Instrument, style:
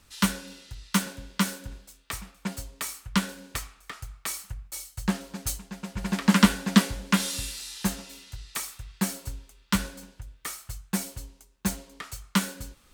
drum kit, reggae